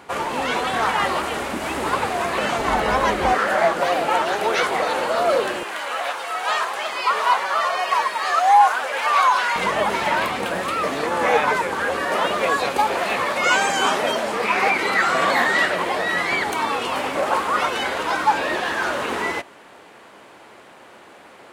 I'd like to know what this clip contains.
Uimaranta, lapsia uimassa / A beach, children swimming and shouting
Lasten vilkasta elämöintiä ja veden loisketta uimarannalla. Välillä vähän aikuisten puhetta. Kesä.
A beach, children swimming and shouting in the water and on the beach, splashes, some adults.
Paikka/Place: Suomi / Finland / Vihti, Myllylampi
Aika/Date: 10.07.2003